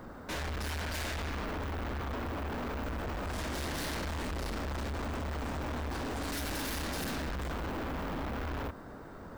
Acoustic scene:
elevator